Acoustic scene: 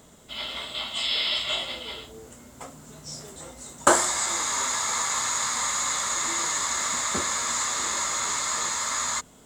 kitchen